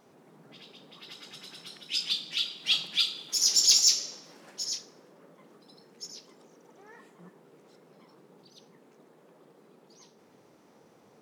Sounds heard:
chirp and tweet, bird vocalization and bird call and bird song, bird, wild animals, animal